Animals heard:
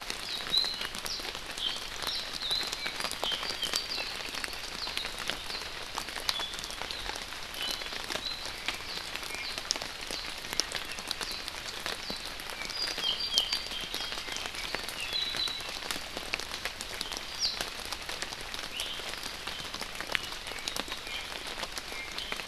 Apapane, Iiwi, Warbling White-eye